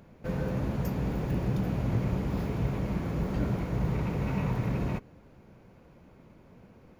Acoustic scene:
subway station